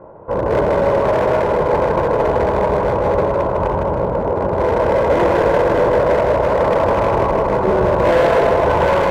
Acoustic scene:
crowded indoor